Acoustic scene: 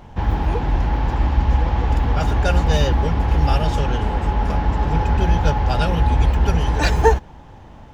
car